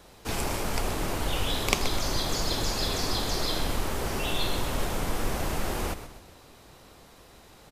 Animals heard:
Blue-headed Vireo, Ovenbird